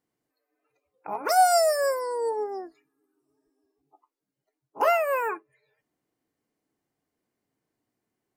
This is the sound a small cartoon cartoon character would make when being exjected, shot into space or on a fun ride.
pitched, wee, high, cartoon, we, weeeeee, excited